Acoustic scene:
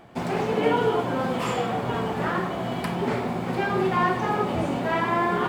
cafe